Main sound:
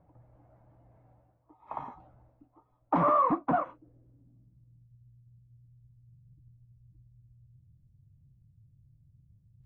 cough